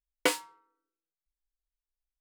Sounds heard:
snare drum, drum, percussion, musical instrument, music